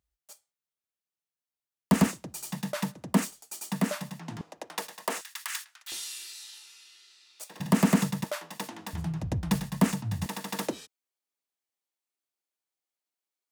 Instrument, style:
drum kit, hiphop